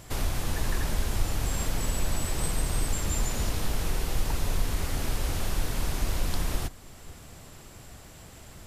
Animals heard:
Golden-crowned Kinglet